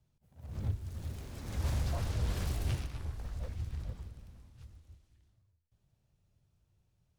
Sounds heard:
fire